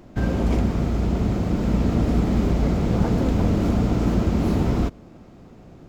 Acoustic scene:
subway